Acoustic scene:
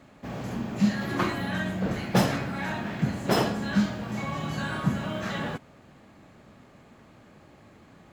cafe